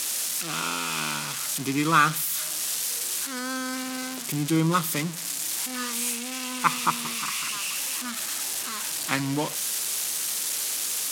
MySounds GWAEtoy Pool
recording, field, TCR